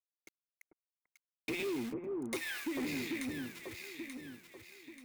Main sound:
throat clearing